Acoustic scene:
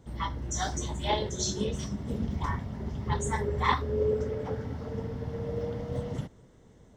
bus